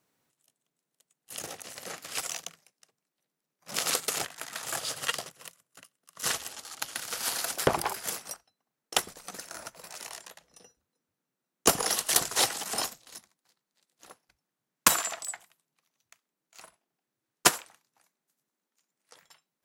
A brick is dropped 5ft into glass on a cement floor. The brick is then ground against the glass